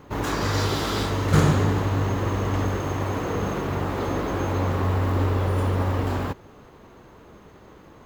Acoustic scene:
residential area